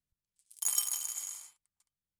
marbles - 15cm ceramic bowl - drop - handful of ~13mm marbles 03
Dropping a handful of approximately 13mm diameter glass marbles into a 15cm diameter ceramic bowl.